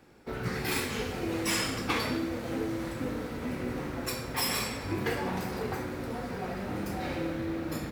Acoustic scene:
crowded indoor